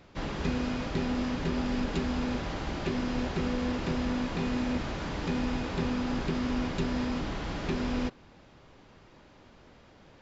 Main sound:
slide rail